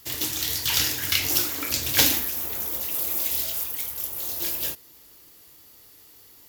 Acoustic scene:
restroom